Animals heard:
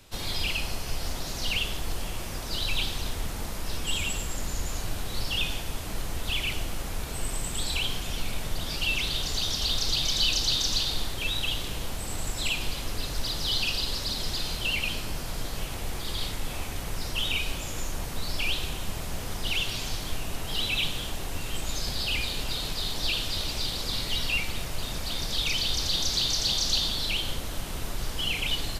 Black-capped Chickadee, Black-throated Blue Warbler, Chestnut-sided Warbler, Ovenbird, Red-eyed Vireo